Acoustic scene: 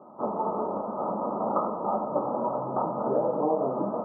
restaurant